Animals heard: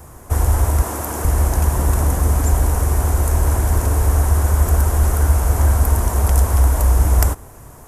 unidentified bird